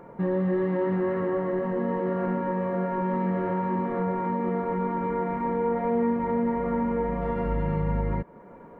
Mysterious Misty Morning
This is a tune I've made out of a short saxophone riff (using Edirol Orchestral VST) which I've pitch shifted and reversed and reverbed and stuff and I think it sounds a bit 80s and very much like background music for some sort of TV program or film with spying or detectives or ghosts or possibly straight horror.
atmosphere, background, cinematic, creepy, dark, drama, dramatic, film, haunted, horror, incidental, interstitial, moody, music, mysterious, noir, scary, sinister, spooky, suspense